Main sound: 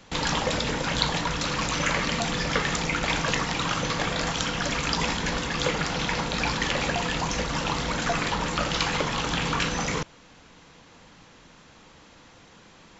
pump